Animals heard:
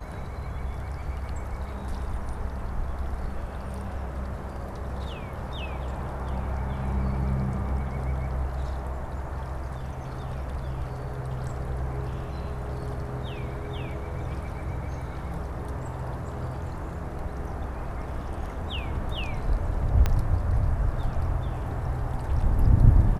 Tufted Titmouse, White-breasted Nuthatch